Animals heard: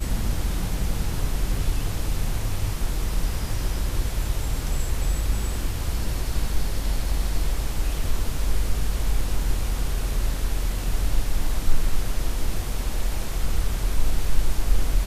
Dark-eyed Junco, Golden-crowned Kinglet, Yellow-rumped Warbler